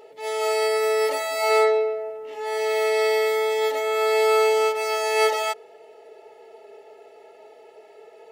Violin Tuning
For Me, it's very easy to tune my violin correctly by using the fine tuners, but if it's VERY out of tune, then I use the tuning pegs and try NOT to break my violin. However, this demo of me tuning my violin is actually used for the fine tuners. Then I added some Church Hall Reverb in Audacity, to make it sound like I'm getting ready for a concert.